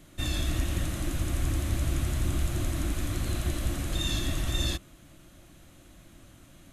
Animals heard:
Blue Jay